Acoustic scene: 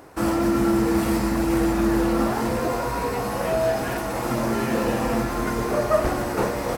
cafe